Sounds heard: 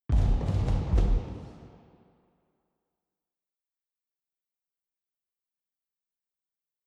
fireworks, explosion